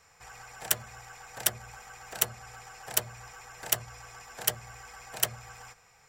Recording of various sfx made by a vintage radio with a closed tape deck. Recorded with a Tascam DR60D Mkii and a Rode M5 in a controlled room.